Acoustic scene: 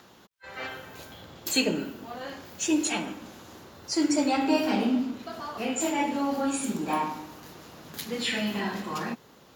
subway station